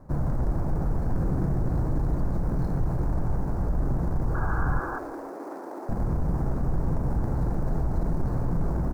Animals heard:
Ovenbird, Winter Wren